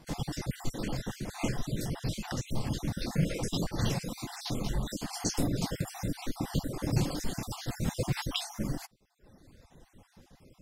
Taking a shower yesterday morning. Getting wet, rubbing in shampoo/soap, showering it off with a brush.
Recorded with Zoom H2. Edited with Audacity.